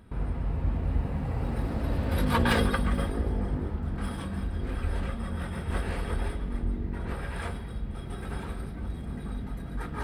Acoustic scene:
car